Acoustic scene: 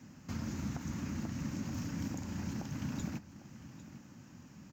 street